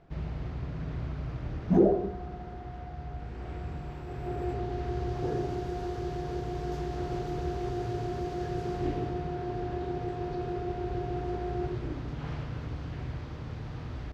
A belt driven gearbox running for a few seconds. Some background noise.